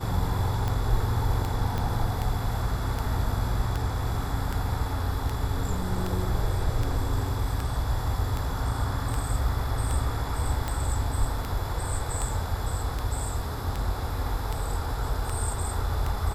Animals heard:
Cedar Waxwing